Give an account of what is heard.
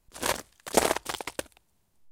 footsteps - ice 04
Walking on a pile of ice cubes while wearing mud boots.
feet, crunch, walking, crunchy